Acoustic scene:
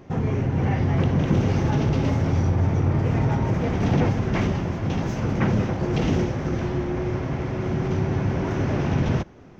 bus